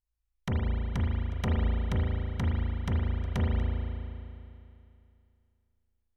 Kick Loop 2
A heavy dance kick drum loop.
[BPM: ]
[Root: ]